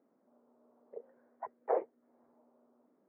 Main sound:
sneeze